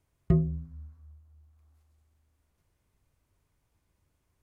Nagra ARES BB+ & 2 Schoeps CMC 5U 2011
a grand wood baton hit with hand
drumstick, harmonics, percussion, pulse, resonance, wood